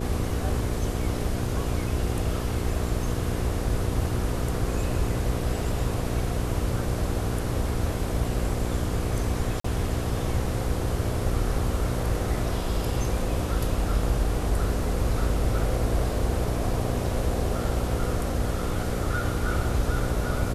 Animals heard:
American Crow